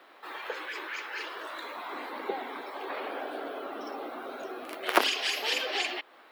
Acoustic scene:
residential area